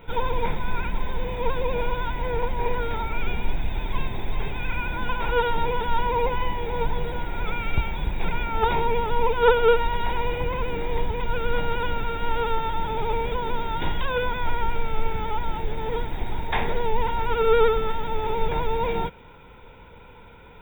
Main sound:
mosquito